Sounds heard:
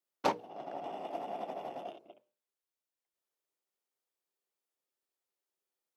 fire